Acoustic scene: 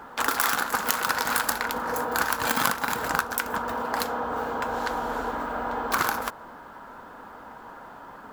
kitchen